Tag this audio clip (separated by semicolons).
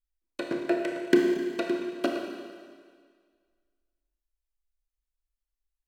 congatronics; bongo; loops; samples; tribal; Unorthodox